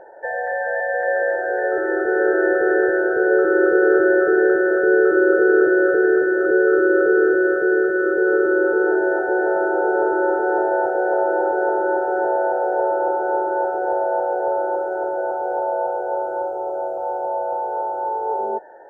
space music ambient
Created using a patch on the Roland MC-505. I recorded it through a M-Audio fast track pro into Sequel 2.
ambience, ambient, atmosphere, float, meditation, pad, relax, relaxing, soundscape, space, synth